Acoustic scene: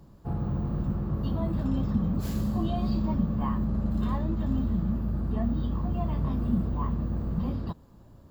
bus